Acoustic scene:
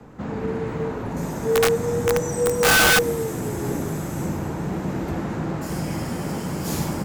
street